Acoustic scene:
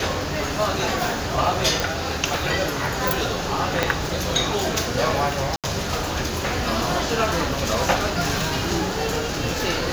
crowded indoor